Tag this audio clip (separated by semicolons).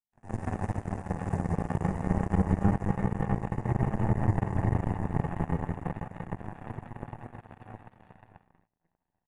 anxious; creepy; drama; ghost; haunted; horror; nightmare; scary; spooky; suspense; terrifying; terror; weird